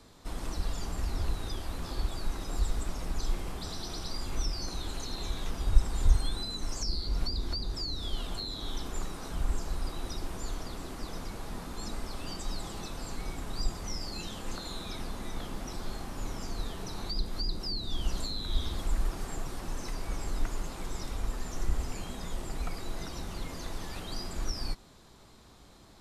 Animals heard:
Rufous-collared Sparrow, Yellow-faced Grassquit